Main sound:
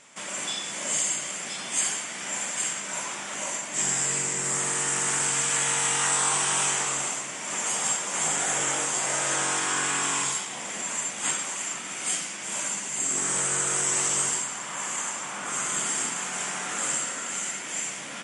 power drill